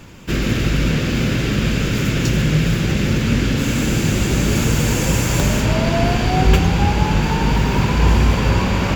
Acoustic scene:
subway